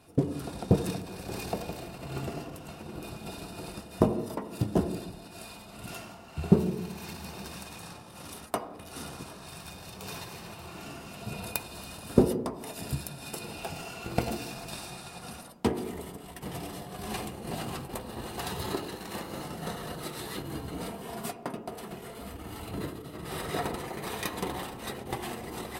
elevator moving scraping metal sliding
sounds recorded on zoom h2n, edited in audacity.
descending, friction, grinding, lift, metallic, scraping, scuff, slide